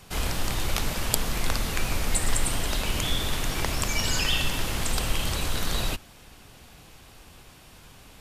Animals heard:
Red-eyed Vireo, Rose-breasted Grosbeak, Veery, Wood Thrush, Yellow-rumped Warbler